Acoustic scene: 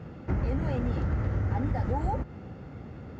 car